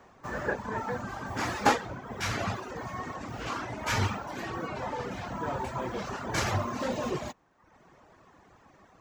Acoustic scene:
crowded indoor